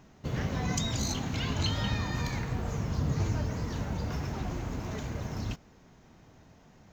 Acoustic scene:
park